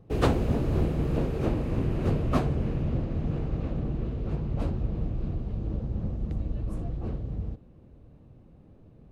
Southend pier train
The sound of the train on Southend Pier as it passes from the end of the pier to the mainland. Sea sounds in the background. Recorded on a Nokia Lumia 1520
field-recording, southend, train